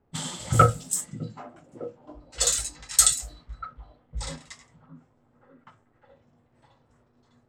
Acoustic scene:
kitchen